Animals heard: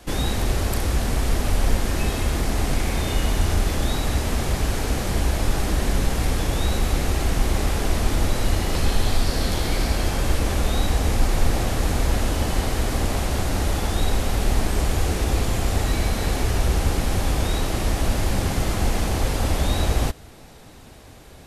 Common Yellowthroat, Eastern Wood-Pewee, Wood Thrush